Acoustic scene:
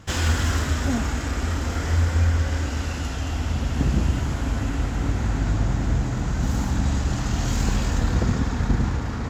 street